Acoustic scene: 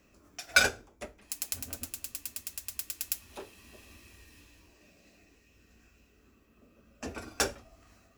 kitchen